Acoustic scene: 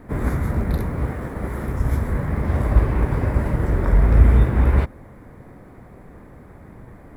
street